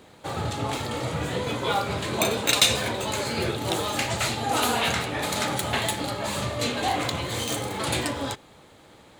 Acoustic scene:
restaurant